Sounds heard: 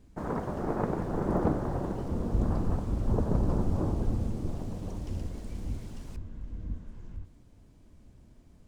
thunder, thunderstorm